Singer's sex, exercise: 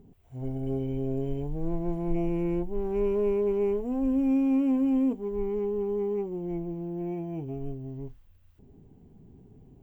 male, arpeggios